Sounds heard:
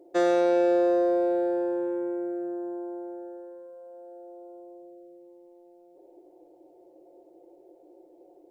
keyboard (musical), musical instrument, music